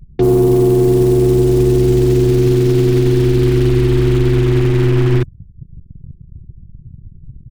Deep Bell
This is a remix of a high bell. After some complex filtering and re-pitching, here it is!